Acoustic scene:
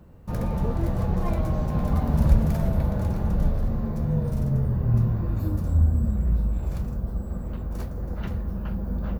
bus